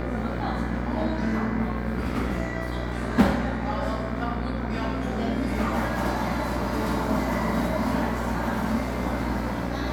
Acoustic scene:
crowded indoor